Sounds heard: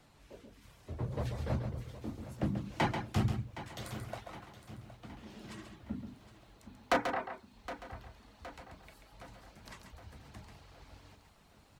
footsteps, keyboard typing, wardrobe drawer open close